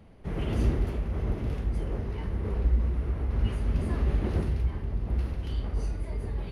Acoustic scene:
subway